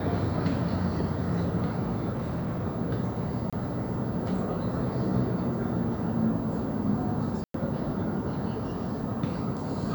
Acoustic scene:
park